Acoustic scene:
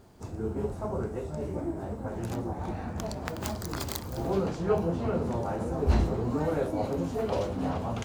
crowded indoor